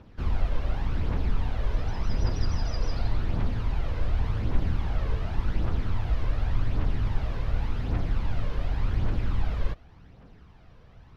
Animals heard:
Yellow-rumped Warbler